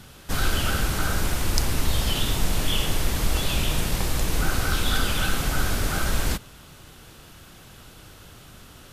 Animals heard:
American Crow, Red-eyed Vireo